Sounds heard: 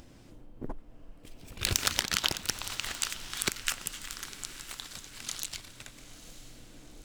crumpling and crinkling